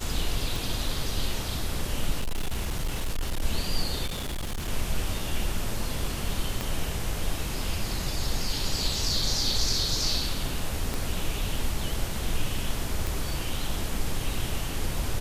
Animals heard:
Blackburnian Warbler, Eastern Wood pewee, Ovenbird, Red-eyed Vireo